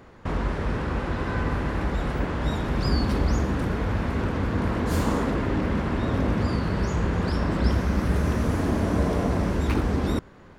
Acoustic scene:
park